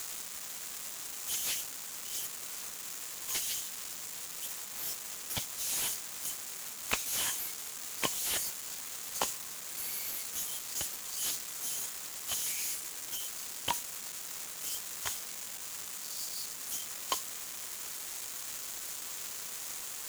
Lump hammer (wooden handle) being handled in various ways. Close mic with Tascam DR100. Cleaned up a bit (light compression).